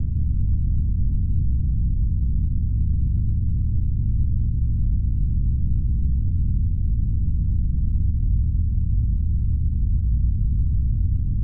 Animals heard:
Long-tailed Manakin